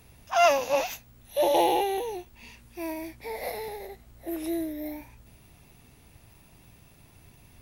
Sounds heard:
speech, human voice